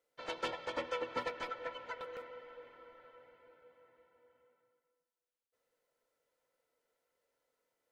A guitar-like synth "arpeggiated" sequence. In a wide space.
Part 2 : medium.
Saturation, Wide, Arpeggio, Strings, Tape, Synth, Space, Plucked